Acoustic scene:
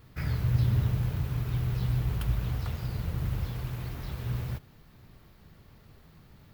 park